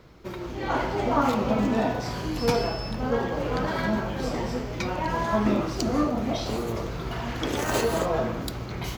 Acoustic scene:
restaurant